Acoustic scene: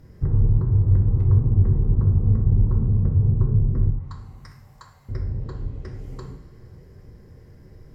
car